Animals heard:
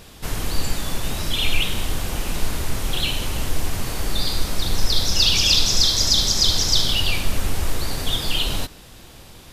Black-throated Green Warbler, Eastern Wood pewee, Ovenbird, Red-eyed Vireo